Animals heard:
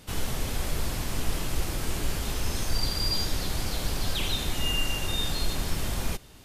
Black-throated Green Warbler, Blue-headed Vireo, Hermit Thrush, Ovenbird